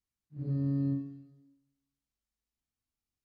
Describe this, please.
tuba note-11
ambience, terrifying